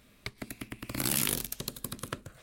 Queneau carton Plus moins rapide 01
grattement sur un carton alveolé